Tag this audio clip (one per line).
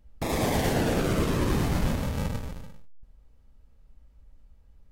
digital-noise
noise